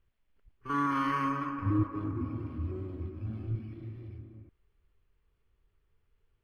Dark Voice
Made with a recording of my cousian singing "We will, We will rock you!" Into the mic and edited with Audacity.
Horror, Unsettling, Spooky, Dark, Monster, Eerie, Scary, Jumpscare